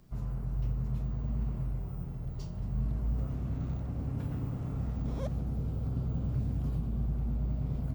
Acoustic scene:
bus